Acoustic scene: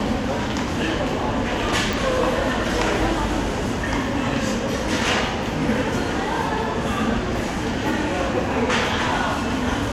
crowded indoor